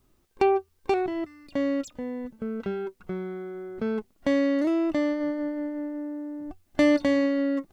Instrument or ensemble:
acoustic guitar